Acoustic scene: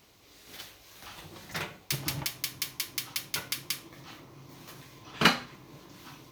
kitchen